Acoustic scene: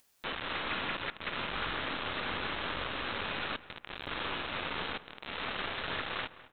park